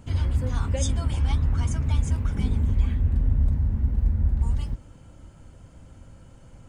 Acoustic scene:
car